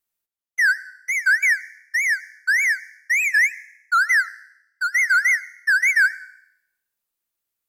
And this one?
sonido emulado en reason